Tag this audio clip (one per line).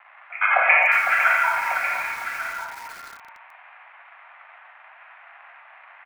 alien
beep
computer
spacious
synthetic
voice